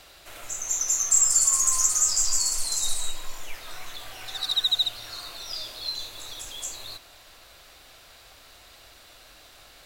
Kookaburras and other birds of Dorrigo Rain Forest-NSW-Aust
Field Recording in Dorrigo World Heritage National Park, NSW, Australia. 5.30 am dawn chorus.
Australian-birds, field-recording, Kookaburras